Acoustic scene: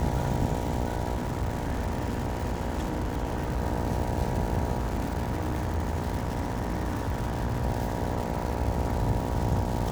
street